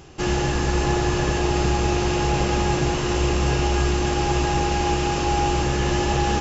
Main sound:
fan